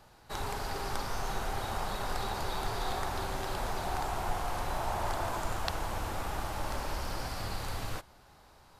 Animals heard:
Black-capped Chickadee, Black-throated Blue Warbler, Ovenbird, Pine Warbler